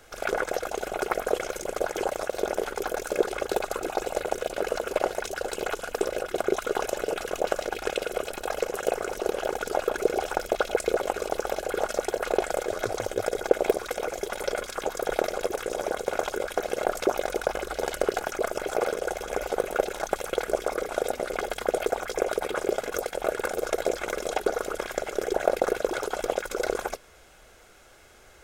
noise of a small stream, recorded near San Martín de Castañeda (Zamora, NW Spain) using a pair of Primo EM172 capsules, FEL Microphone Amplifier BMA2, PCM-M10 recorder